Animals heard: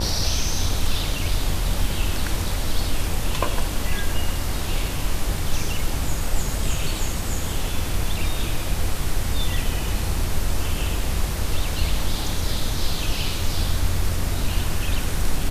Black-and-white Warbler, Black-throated Blue Warbler, Ovenbird, Red-eyed Vireo, Wood Thrush